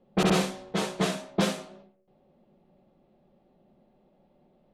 triple snare
This snare was recorded by myself with my mobilephone in New York.
Cutted, Snare, Tripled